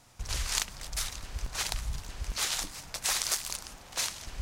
Four steps on dry leaves.
End of summer 2017. Vivers Park, Valencia, Spain.
Sony IC Recorder and Audacity by Cristina Dols Colomer.